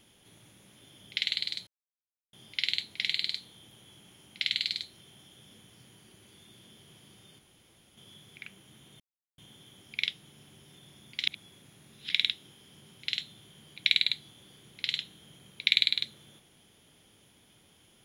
asian frog
I was recorded this sample in Thailand, Koh Samui, Mae Nam, 24 November 2010;
Recorded with ZOOM H4N;
asia, bugs, crack, crunch, field-recording, forest, frogs, jungle, nature, night, thailand